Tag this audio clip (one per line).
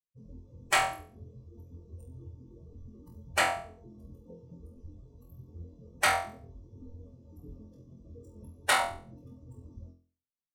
metal
dribbling
swoosh
river
beating
sheet